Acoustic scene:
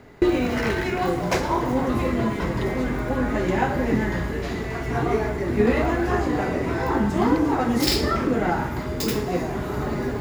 cafe